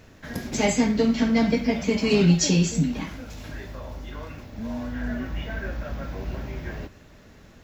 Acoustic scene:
bus